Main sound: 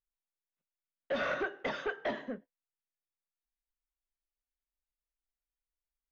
cough